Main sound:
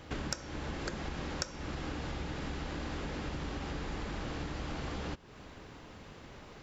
valve